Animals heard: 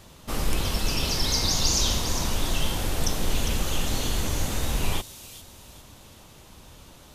Black-and-white Warbler, Chestnut-sided Warbler, Red-eyed Vireo